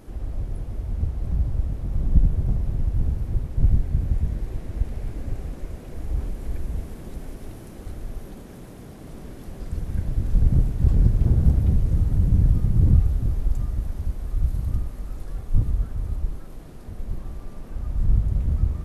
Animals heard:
Canada Goose